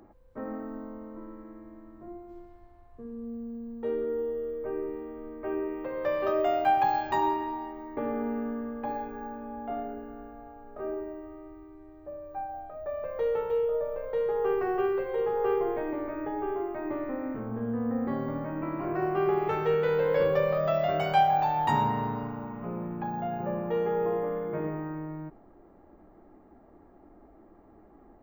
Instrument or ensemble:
solo piano